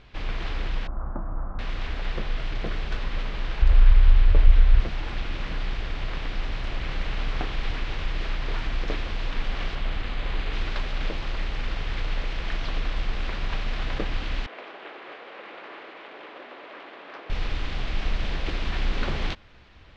Rain-OC818
Recording of a light rain in a garden, with Nagra EMP preamp, Nagra VI recorder and Austrian Audio OC818 microphones in ORTF